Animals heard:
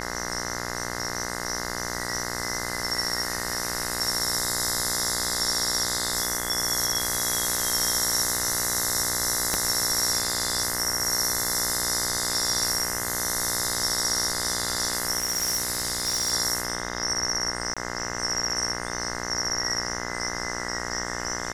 Amazonian Grosbeak, Black-faced Antthrush, Buff-breasted Wren, Piratic Flycatcher, Solitary Black Cacique, White-throated Toucan, unidentified bird